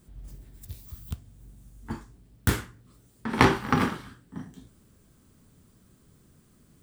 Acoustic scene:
kitchen